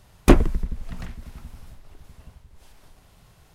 records, oneshot, punch, zoom,